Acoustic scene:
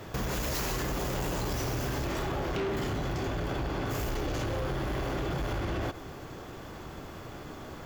elevator